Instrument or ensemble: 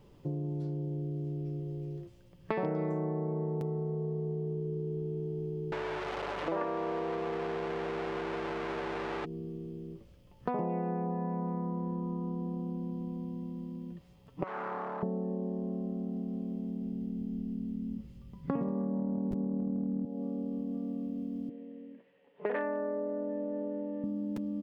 electric guitar